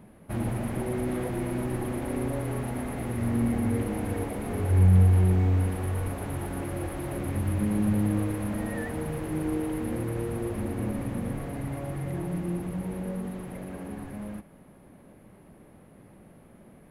Recorded during Musical Fountains Show at Versailles palace (by night).
Music playing in background.